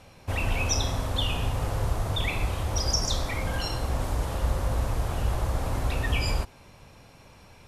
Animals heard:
Gray Catbird